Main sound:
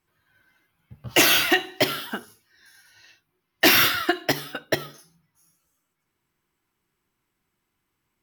cough